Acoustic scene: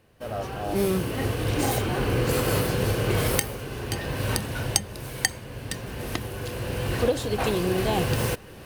restaurant